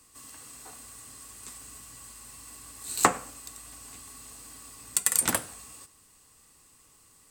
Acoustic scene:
kitchen